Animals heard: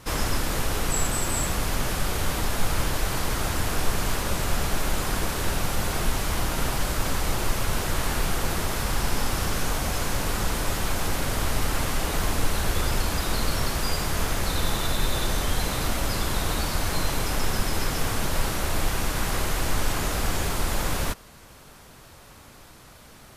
Golden-crowned Kinglet, Winter Wren